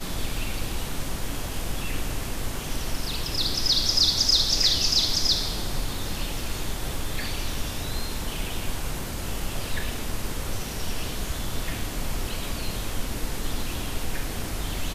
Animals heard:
Black-capped Chickadee, Eastern Wood pewee, Ovenbird, Red-eyed Vireo